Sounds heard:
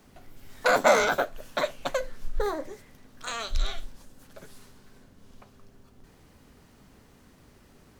laughter, human voice